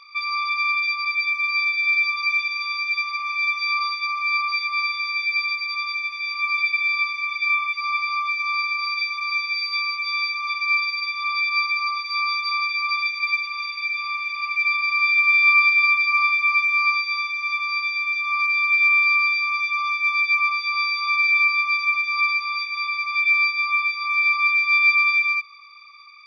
LAYERS 014 - THE YETI-99
LAYERS 014 - THE YETI is an extensive multisample package containing 128 samples. The numbers are equivalent to chromatic key assignment covering a complete MIDI keyboard (128 keys). The sound of THE YETI is one of a beautiful PAD. Each sample is more than minute long and has a sweet overtone content. All samples have a very long sustain phase so no looping is necessary in your favourite samples. It was created layering various VST instruments: Ironhead-Bash, Sontarium, Vember Audio's Surge, Waldorf A1 plus some convolution (Voxengo's Pristine Space is my favourite).
pad, overtones